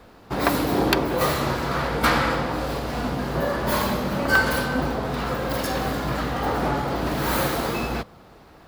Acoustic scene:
restaurant